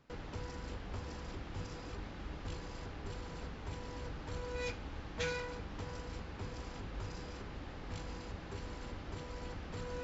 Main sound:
slide rail